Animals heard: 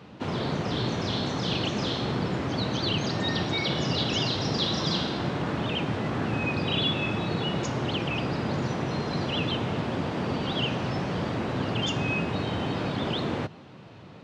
Hermit Thrush, Indigo Bunting, Ovenbird, Red-eyed Vireo